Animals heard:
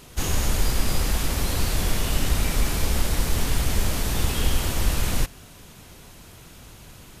Black-and-white Warbler, Eastern Wood pewee, Red-eyed Vireo